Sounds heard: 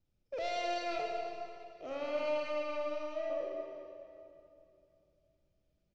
human voice